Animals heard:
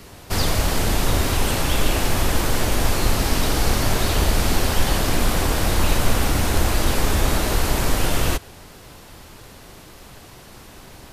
Black-throated Blue Warbler, Chestnut-sided Warbler, Eastern Wood pewee